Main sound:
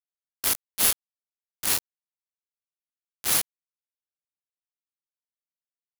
sniff